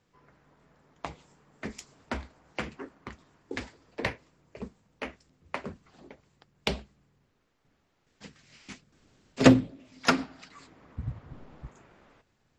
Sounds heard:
door open close, footsteps